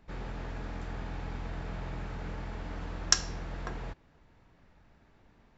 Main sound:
valve